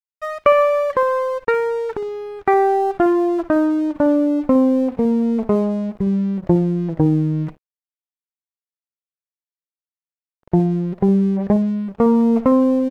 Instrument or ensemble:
electric guitar